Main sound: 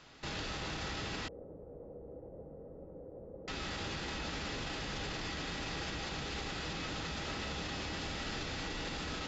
pump